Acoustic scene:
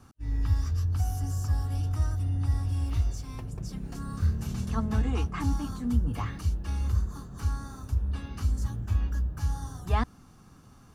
car